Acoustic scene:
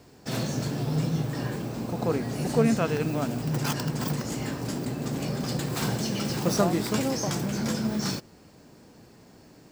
crowded indoor